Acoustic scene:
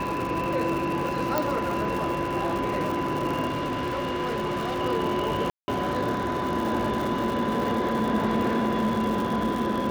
subway